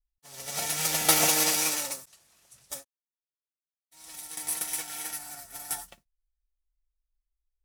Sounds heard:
insect, wild animals, animal